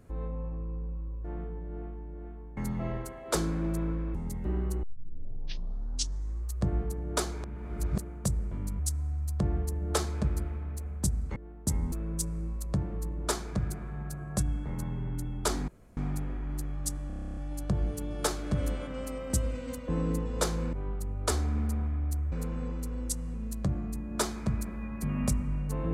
jazzy_drum&base.;
Syths:Ableton live,silenth1,Reason.